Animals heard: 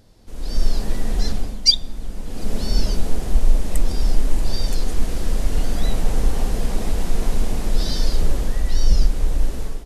Hawaii Amakihi